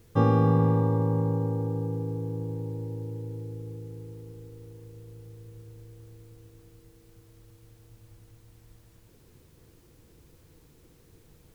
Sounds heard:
acoustic guitar, strum, guitar, plucked string instrument, musical instrument, music